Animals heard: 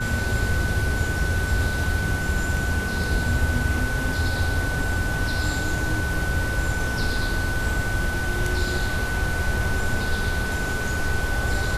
American Goldfinch, Cedar Waxwing